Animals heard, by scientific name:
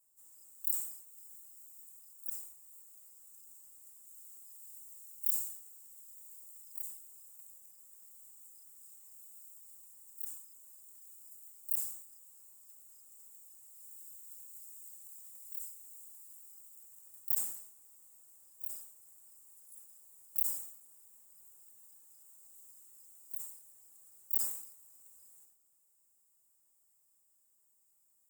Pholidoptera femorata